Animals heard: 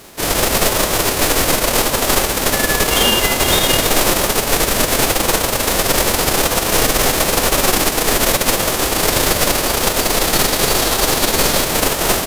Black-throated Blue Warbler, Hermit Thrush, Ovenbird